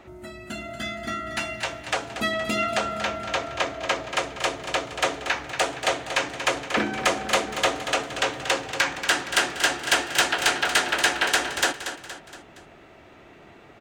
HI KNOCKS 2 track recording of an old bare piano soundboard manipulated in various ways. Recordings made with 2 mxl 990 mics, one close to the strings and another about 8 feet back. These are stereo recordings but one channel is the near mic and the other is the far mic so some phase and panning adjustment may be necessary to get the best results. An RME Fireface was fed from the direct outs of a DNR recording console.
horror, effect, fx, piano, industrial, sound-effect, soundboard, sound, acoustic